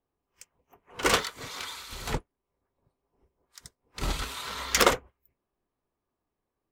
CD Holder Open and Close
Opening and closing my PC cd holder.
tray, open, close, cd, computer, holder, high-quality, pc